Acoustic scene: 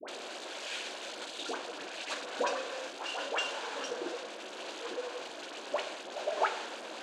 kitchen